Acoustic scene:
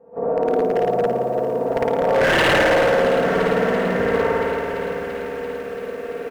cafe